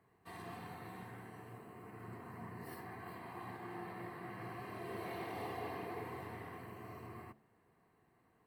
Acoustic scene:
street